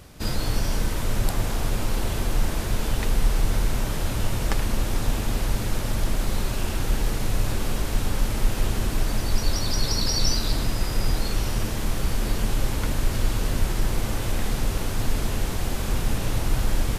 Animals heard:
Black-throated Green Warbler, Yellow-rumped Warbler